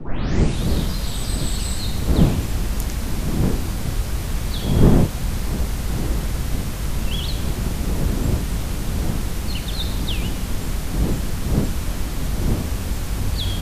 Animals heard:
Blue-headed Vireo, Golden-crowned Kinglet, Ovenbird